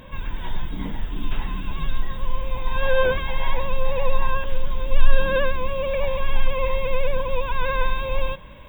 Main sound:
mosquito